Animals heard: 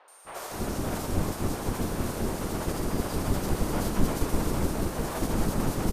Yellow-rumped Warbler